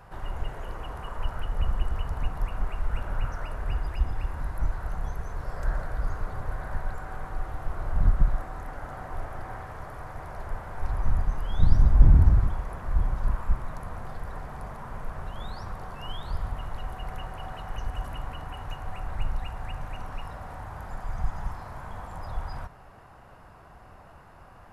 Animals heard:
Northern Cardinal, Song Sparrow